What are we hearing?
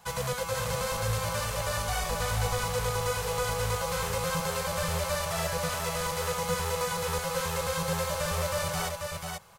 The third part in phobos. i added a saw melody and a bassline.